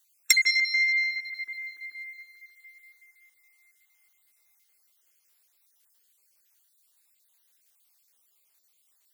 Hand Bells, High-C, Single
A single hand bell strike of the note High-C.
An example of how you might credit is by putting this in the description/credits:
The sound was recorded using a "H1 Zoom V2 recorder" on 15th March 2016.
bells, instrument, percussion, single